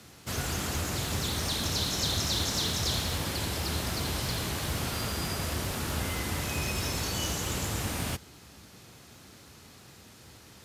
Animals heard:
Black-throated Green Warbler, Blackburnian Warbler, Hermit Thrush, Ovenbird